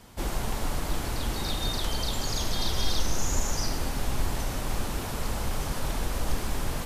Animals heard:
Black-capped Chickadee, Northern Parula, Ovenbird